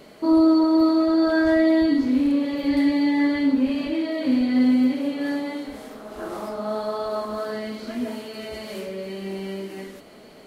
Temple chanting Mongolia
A female group chant in a temple in Ulaanbaatar, Mongolia.
Buddhist, chanting, female, group, meditation, monastery, Mongolia